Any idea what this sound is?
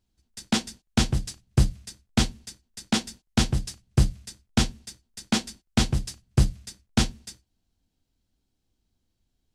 all purpose groove 100bpm
A four bar drum loop with a funky swing. Created in Reason 1 (!) using the abstract kit.
drums, funk, loop, natural, reverb